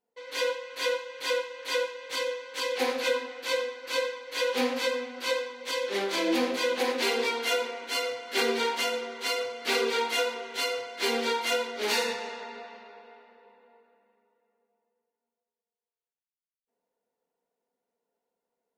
Impending Strings of the Macabre
A fairly long title for a fairly short sound. It was inspired by horror films from the 80's and early 90's. I believe this style could still be used today..even for comedy!
Atmosphere, Cinematic, Dark, Film, Horror, Movie, Psycho, psycho-esque, Scary, Scene, Sequence, Violin